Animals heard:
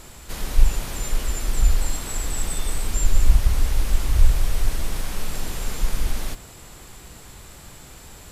Golden-crowned Kinglet, Mountain Chickadee